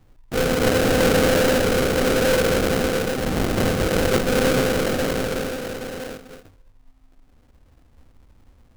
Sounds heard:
bowed string instrument, musical instrument, music